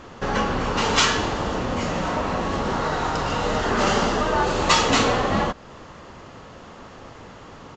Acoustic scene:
cafe